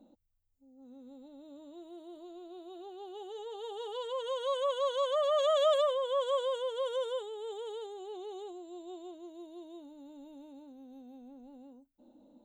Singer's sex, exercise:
female, scales